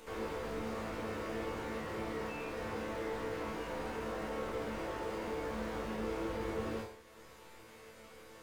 Distant thunder recorded with a Rode Stereo Videomic